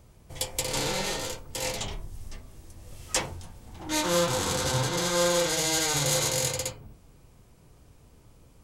metal locker open close creaks slow groan
locker, creaks, close, groan, metal, open, slow